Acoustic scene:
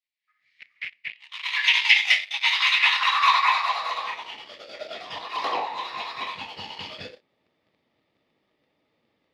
restroom